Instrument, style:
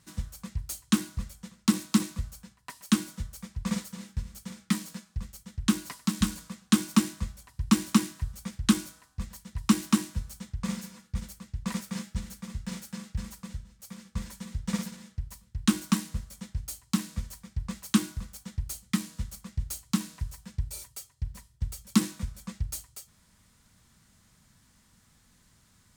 drum kit, latin